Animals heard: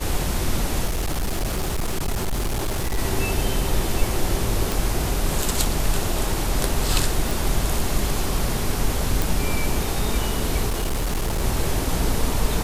Hermit Thrush